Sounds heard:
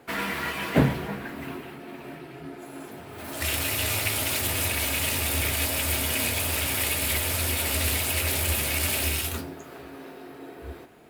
running water, toilet flushing